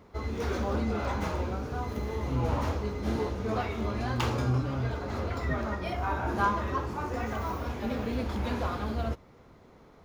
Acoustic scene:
restaurant